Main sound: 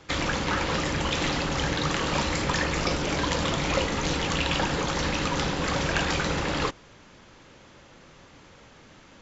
pump